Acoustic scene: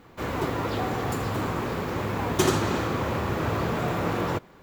residential area